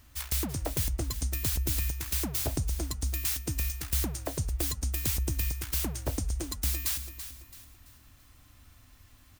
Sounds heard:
drum kit, percussion, musical instrument, music